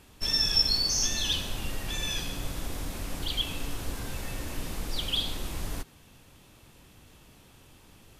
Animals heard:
Black-throated Green Warbler, Blue Jay, Red-eyed Vireo, Wood Thrush